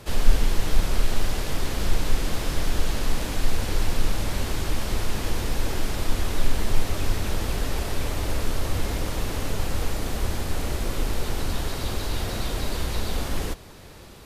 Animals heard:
Ovenbird